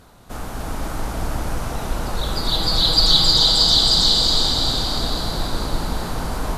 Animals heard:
Black-throated Green Warbler, Ovenbird